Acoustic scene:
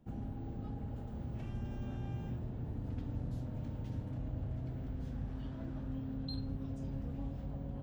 bus